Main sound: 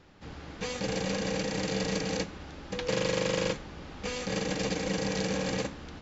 slide rail